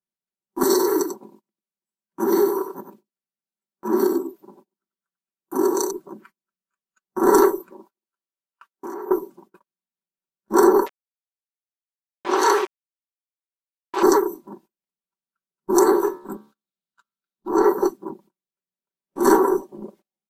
Loud bunny rabbit snoring
Courtesy of my little boy bunny, Phoenix! (He's currently fighting a sinus infection; normally you can't hear bunnies snore like this. In fact, if you DO hear your rabbit making sounds like this, you should take them to a vet ASAP.)
Recorded for the visual novelette, Francy Droo 2.
breathing, bunny, loud, rabbit, respiratory, rest, resting, sinus-infection, sleep, sleeping, snore, snoring